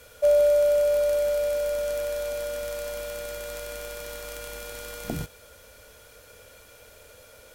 just the single note. no effect.
rhodes, note